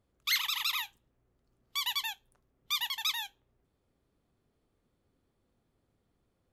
Dog squeak toy
A squeaker toy that my dog enjoys a great deal. Captured with yeti mic.
ball, dog, squeak, squeaker, squeeze, toy